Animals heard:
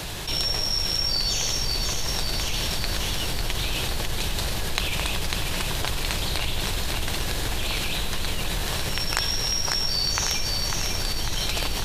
Black-throated Green Warbler, Red-eyed Vireo, Rose-breasted Grosbeak